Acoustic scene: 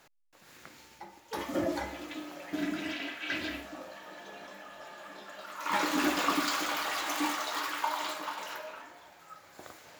restroom